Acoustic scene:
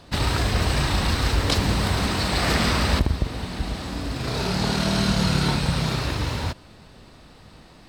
street